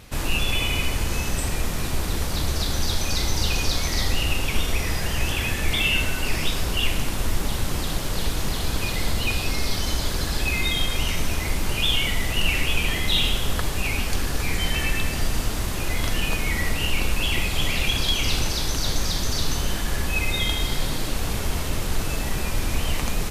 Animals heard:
Black-throated Blue Warbler, Black-throated Green Warbler, Ovenbird, Rose-breasted Grosbeak, Scarlet Tanager, Wood Thrush